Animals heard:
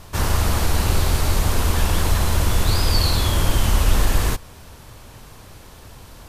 Eastern Wood pewee